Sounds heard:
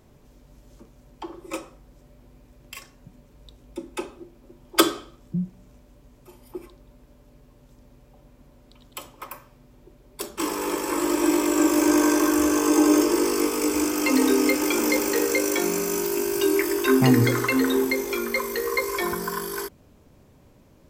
coffee machine, phone ringing, running water